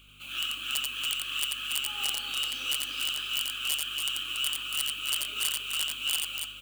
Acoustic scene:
park